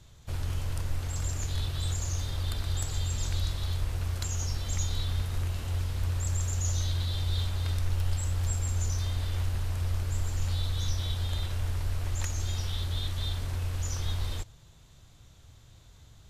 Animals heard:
Black-capped Chickadee